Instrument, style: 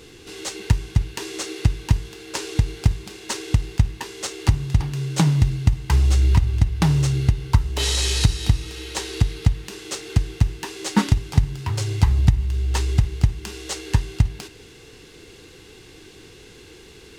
drum kit, latin